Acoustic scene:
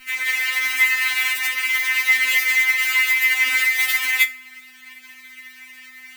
residential area